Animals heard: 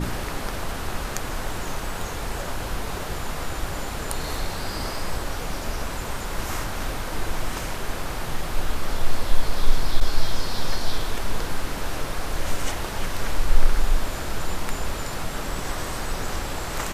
Black-throated Blue Warbler, Blackburnian Warbler, Golden-crowned Kinglet, Ovenbird